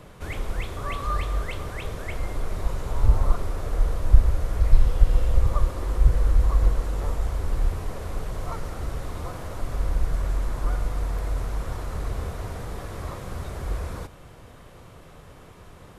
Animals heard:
Canada Goose, Northern Cardinal